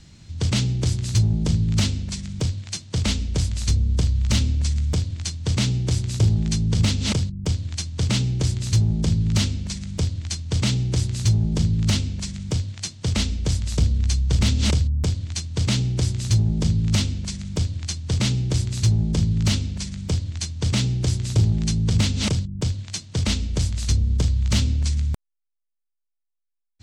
oldskool loop
95bpm, hip, hiphop, hop, loop, oldschool, oldskool